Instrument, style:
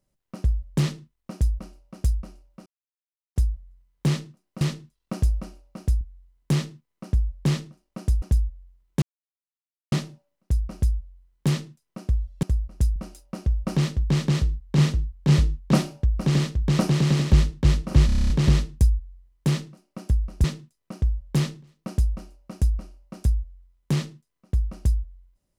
drum kit, hiphop